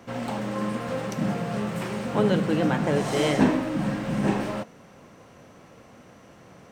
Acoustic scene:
cafe